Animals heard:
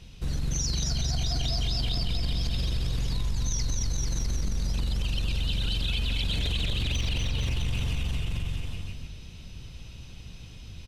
Hawaii Amakihi, House Finch, Warbling White-eye